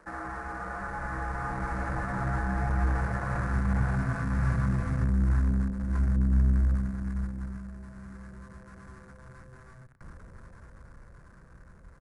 cinema transient atmosph
Digital sound desing.
Waves: Gladiator-AT Crowd MF and a tenor choir voice
digital, sfx, fx, strange, soundeffect, effect, freaky, sound, sounddesign, abstract, desing, sound-design, future, electric, sci-fi, weird